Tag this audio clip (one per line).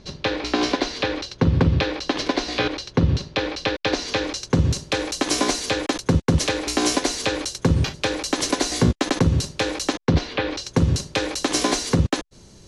bass
drum
drumbeat
breakbeat
drumloop
jungle
drumloops
drums
beats
snare
breakbeats
beat
drum-loop